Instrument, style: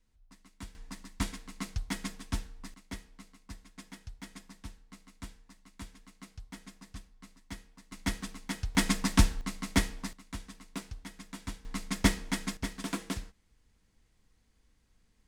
drum kit, rock